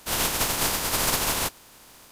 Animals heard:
Black-throated Green Warbler, Red-eyed Vireo